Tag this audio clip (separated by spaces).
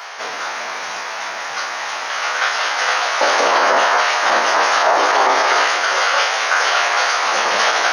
STORM THUNDER RAIN